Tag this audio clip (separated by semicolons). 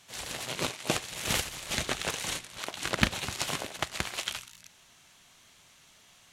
noise; plastic; ruffle